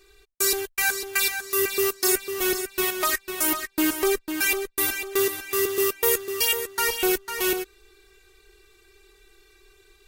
Synthie loop constructed with Korg MS 2000